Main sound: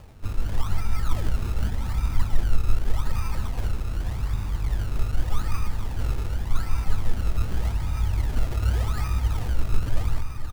mosquito